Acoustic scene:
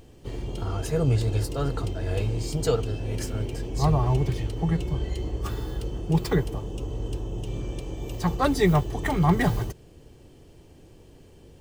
car